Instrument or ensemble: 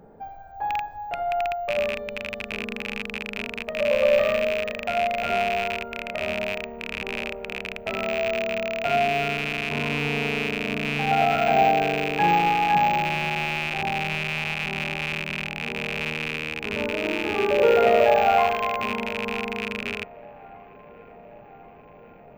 solo piano